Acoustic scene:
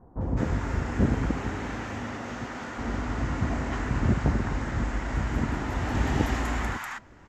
street